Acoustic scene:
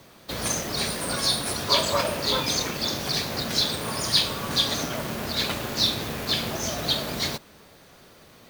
park